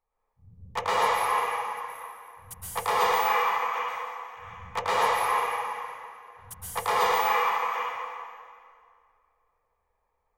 Massive Loop -12
A four bar electronic loop at 120 bpm created with the Massive ensemble within Reaktor 5 from Native Instruments. A loop with an experimental feel. Normalised and mastered using several plugins within Cubase SX.
120bpm, electronic, experimental, loop, rhythmic